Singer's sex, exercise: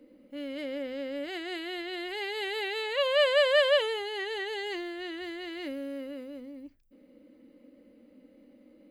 female, arpeggios